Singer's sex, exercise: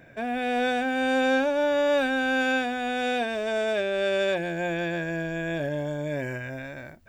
male, scales